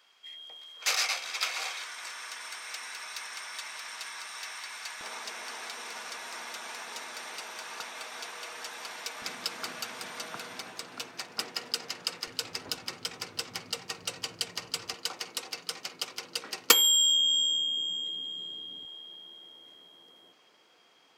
overn timer-ding
over timer clicking and ding
cooking, clicking, oven, timer, ding, oven-timer